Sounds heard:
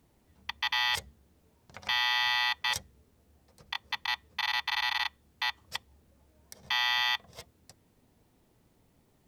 alarm